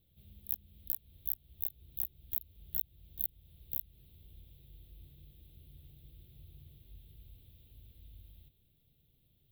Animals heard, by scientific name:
Dociostaurus jagoi